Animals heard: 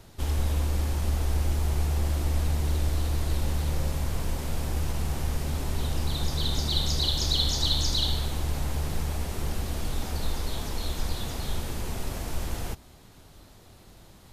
Blue-headed Vireo, Ovenbird